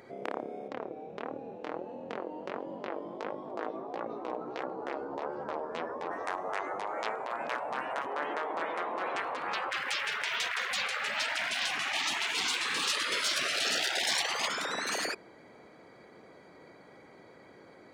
Machine Startup
An SFX I created for my game. I used 3ML Piano Editor and Adobe Audition (for the tone generator), and Audacity for editing.